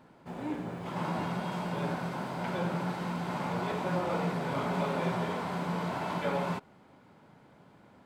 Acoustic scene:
cafe